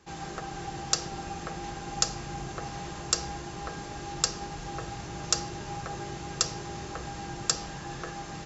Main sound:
valve